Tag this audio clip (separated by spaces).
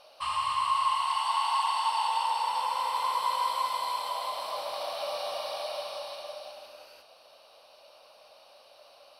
creepy dark eerie film game ghost halloween haunted horror movie nightmare phantom place sinister spooky